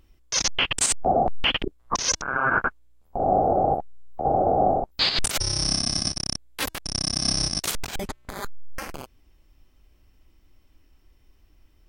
A really destroyed beat from an old drum machine processed with Nord Modular and other effects.